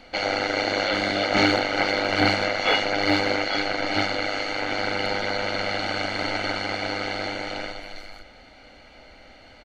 Sound of a 1950's AM radio channel surfing.
Broadcast, Noise, Radio, Static